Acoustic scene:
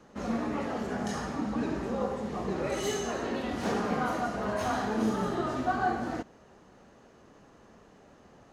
crowded indoor